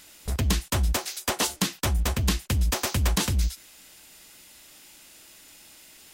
Breaks Energy Beat 01
big beat, dance, funk, breaks
beat, big, breaks, dance, funk